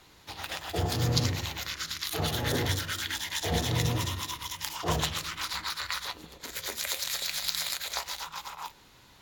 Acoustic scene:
restroom